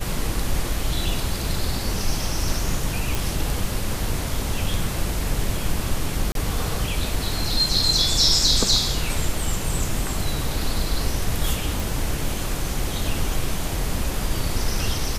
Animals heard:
Black-throated Blue Warbler, Black-throated Green Warbler, Blackburnian Warbler, Ovenbird, Red-eyed Vireo